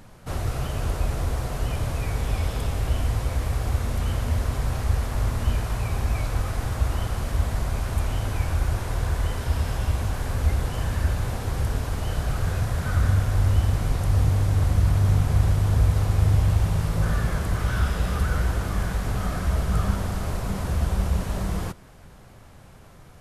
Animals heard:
American Crow, Tufted Titmouse